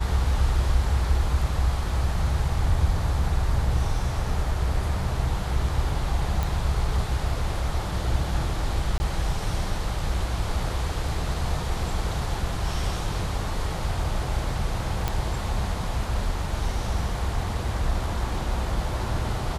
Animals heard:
Gray Catbird